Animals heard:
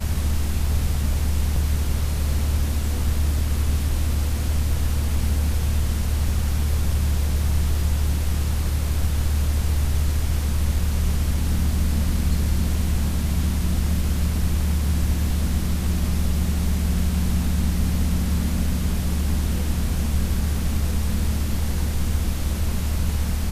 Black-throated Green Warbler